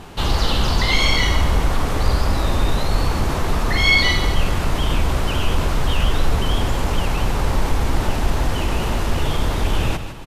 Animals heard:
Blue Jay, Eastern Wood pewee, Ovenbird, Scarlet Tanager